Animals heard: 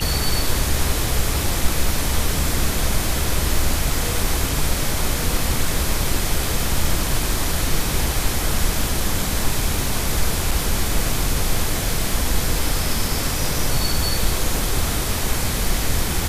Black-throated Green Warbler